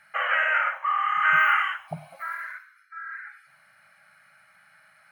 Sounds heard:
crow, bird, wild animals, animal